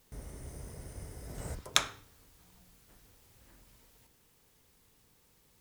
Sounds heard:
fire